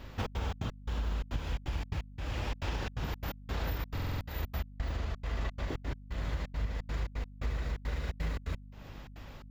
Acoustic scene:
street